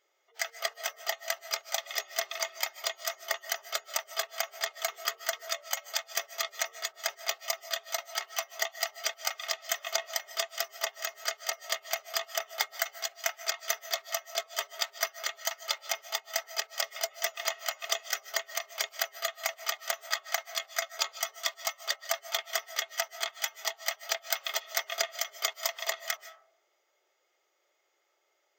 Mechanical Clock Movement Ticking
2 minutes of ticking and tocking. There are some nice secondary clicks and slides. Blue Yeti